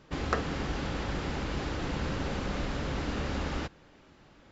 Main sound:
valve